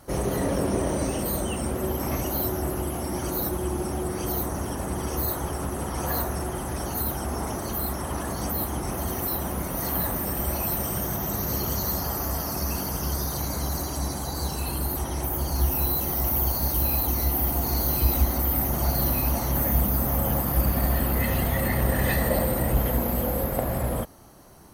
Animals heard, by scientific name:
Meimuna opalifera